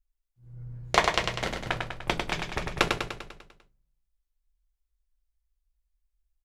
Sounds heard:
run